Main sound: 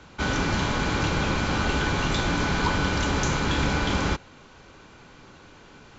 pump